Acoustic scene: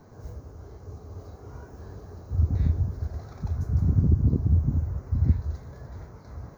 park